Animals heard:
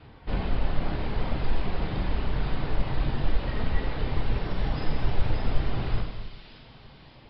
Black-throated Green Warbler, Blue Jay